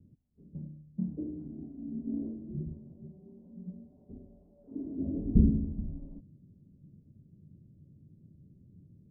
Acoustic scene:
restroom